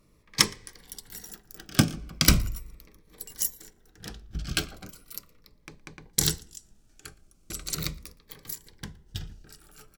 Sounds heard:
keys jangling, domestic sounds and home sounds